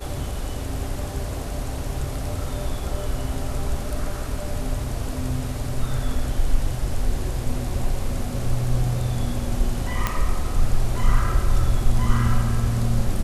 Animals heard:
Black-capped Chickadee, Red-bellied Woodpecker